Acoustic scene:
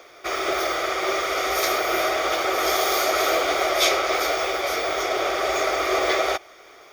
bus